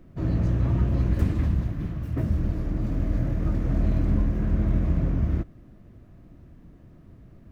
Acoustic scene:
bus